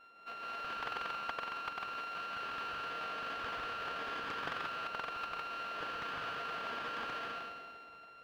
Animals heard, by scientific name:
Barbitistes obtusus